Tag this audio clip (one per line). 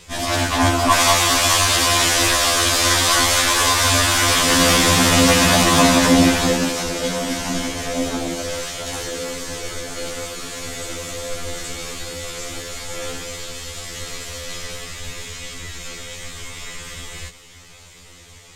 bath
bathroom
Flush
Toilet
Water
WC